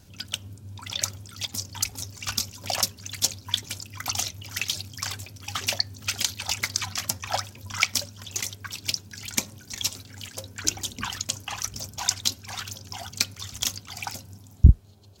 water splash
water, pour, splash, liquid, drops